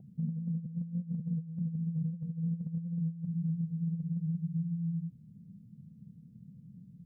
a synthetic whistle in the dark.
abstract, effect, electronic, sci-fi, sfx, sound-effect, soundeffect